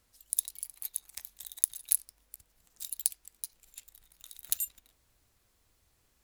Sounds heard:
keys jangling, domestic sounds and home sounds